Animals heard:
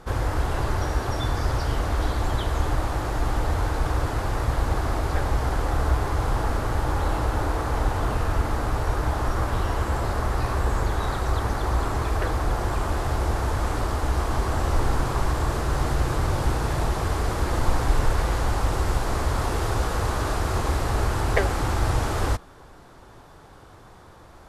Song Sparrow, Swamp Sparrow